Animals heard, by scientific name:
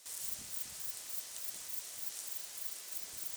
Metrioptera brachyptera